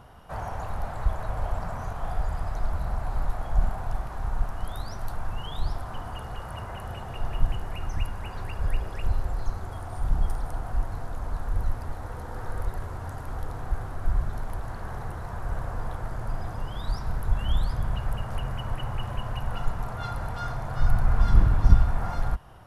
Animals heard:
Canada Goose, Northern Cardinal, Song Sparrow